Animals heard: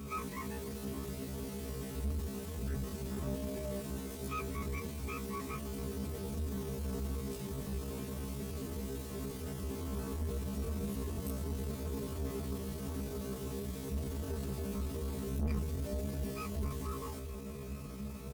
Hawaiian Petrel